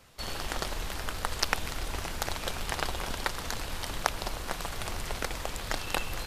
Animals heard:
Eastern Wood pewee, Hermit Thrush